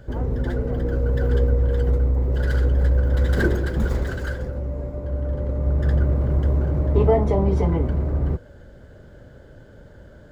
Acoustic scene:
bus